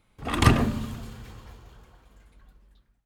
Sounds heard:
thump and thud